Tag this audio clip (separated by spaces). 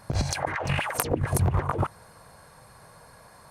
drums bateria drum electronic percussion percs